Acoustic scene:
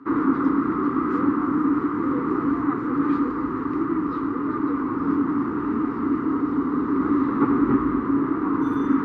residential area